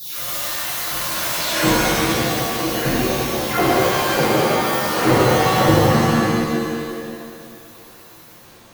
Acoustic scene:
kitchen